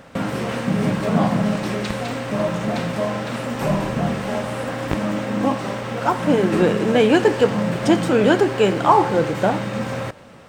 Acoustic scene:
cafe